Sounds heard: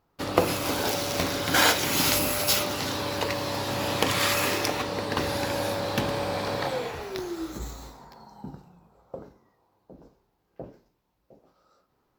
footsteps, vacuum cleaner